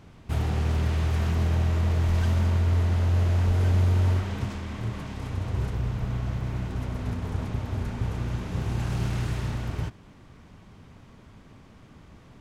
Thailand tuk tuk motorcycle taxi on board various speeds, slow down and accelerate
exhaust, on-board, field-recording, motorcycle, various, tuk, Thailand, taxi